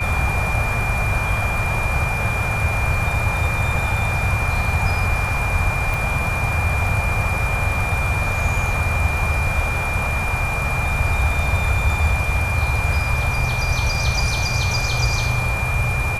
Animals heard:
Ovenbird, Song Sparrow